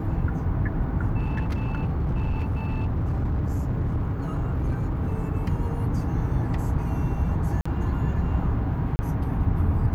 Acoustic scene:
car